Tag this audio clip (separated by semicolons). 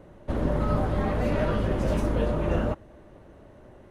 Tram; Ride; Gate; Terminal; Field-Recording; Transportation; Shuttle; Baggage; Airport; Claim; Orlando